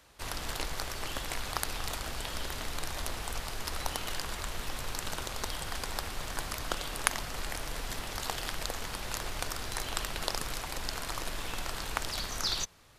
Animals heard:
Ovenbird, Red-eyed Vireo